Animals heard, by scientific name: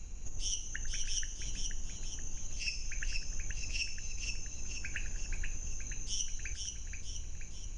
Dendropsophus minutus, Leptodactylus podicipinus